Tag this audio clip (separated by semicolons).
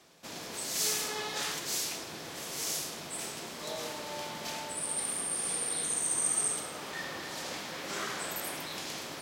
balcony; city; early; havana; morning; old; town